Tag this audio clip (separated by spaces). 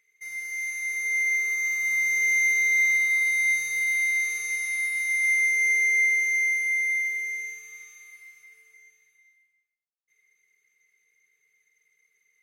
edison high-pitched pad single-hit